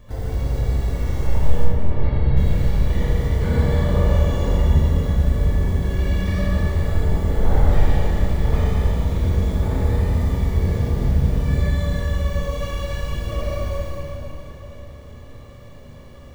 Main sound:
mosquito